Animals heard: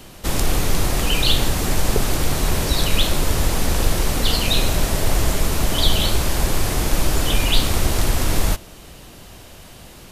Red-eyed Vireo